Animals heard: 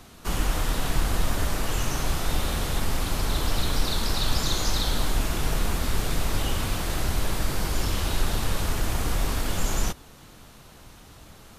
Black-capped Chickadee, Ovenbird